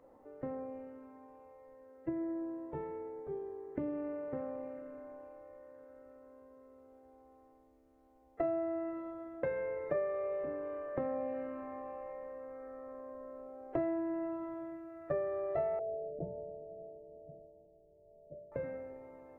22. Música ambiente
Ambience music relaxing
ambience, music